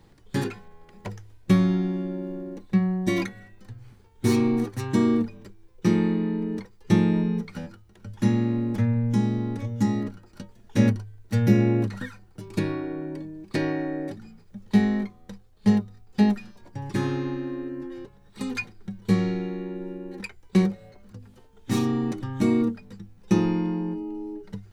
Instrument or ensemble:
acoustic guitar